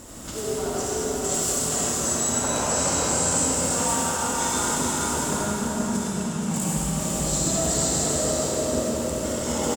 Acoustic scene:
kitchen